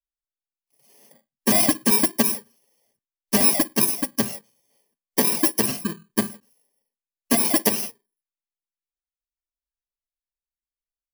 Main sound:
cough